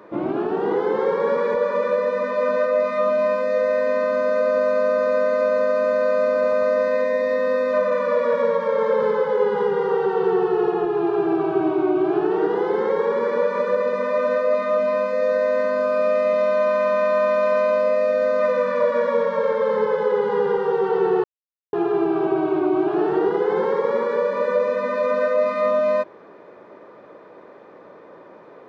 Siren Is Low
This is A Siren